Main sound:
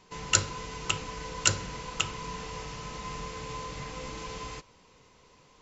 valve